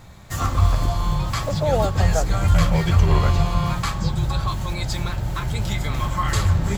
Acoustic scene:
car